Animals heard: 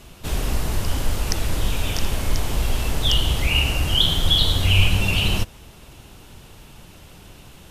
Ovenbird, Red-eyed Vireo, Scarlet Tanager